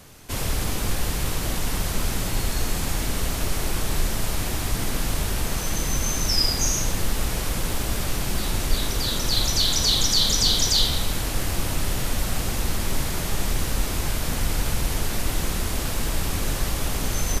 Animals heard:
Black-throated Green Warbler, Ovenbird